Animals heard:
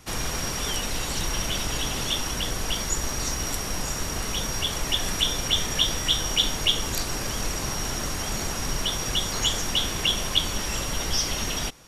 Gray Apalis